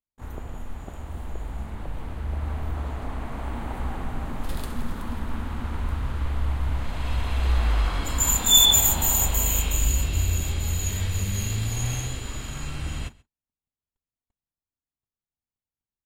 london traffic
recorded with m-audio and soundman mics near bayswater.
ambiance, city, london, traffic